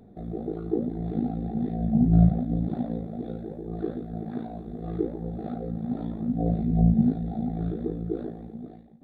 drone waterpiperidoo
could have been a didgeridoo recorded through waterpipe if it wasn't synthesized somehow.